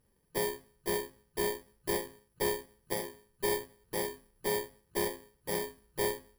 BC 117 Fm PIANO 1
Roots, HiM, Rasta, onedrop, DuB, Jungle, Reggae